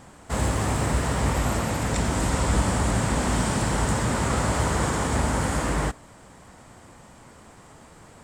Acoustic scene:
street